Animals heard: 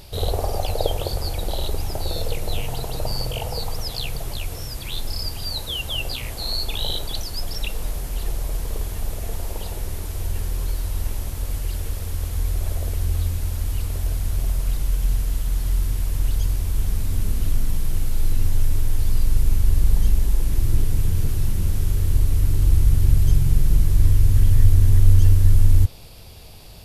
Eurasian Skylark, Hawaii Amakihi, House Finch